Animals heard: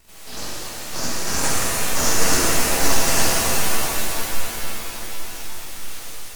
White-browed Sparrow-Weaver